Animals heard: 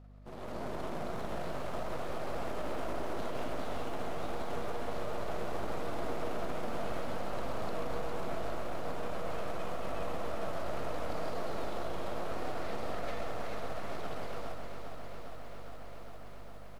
Chinese Hwamei, Erckel's Francolin, Eurasian Skylark